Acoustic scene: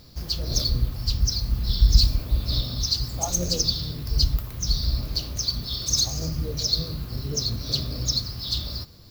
park